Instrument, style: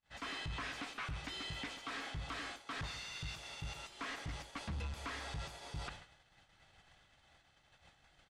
drum kit, latin